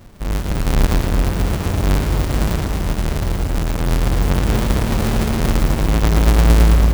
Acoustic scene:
bus